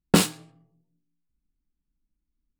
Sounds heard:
snare drum, drum, percussion, musical instrument, music